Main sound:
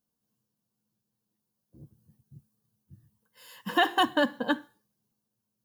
laughter